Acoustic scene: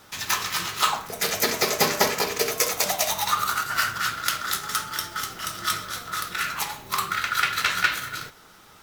restroom